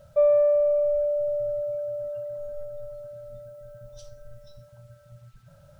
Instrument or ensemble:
strumstick